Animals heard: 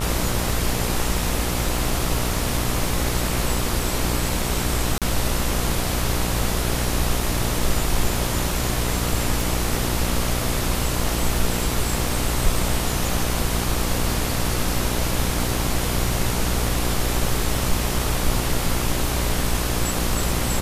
Golden-crowned Kinglet